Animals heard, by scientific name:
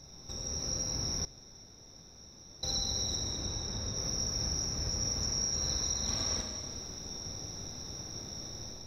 Teleogryllus emma